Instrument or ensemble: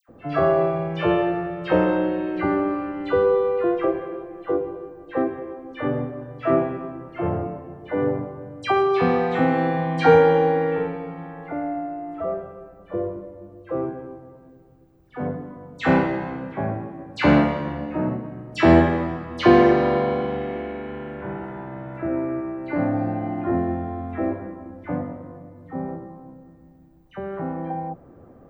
solo piano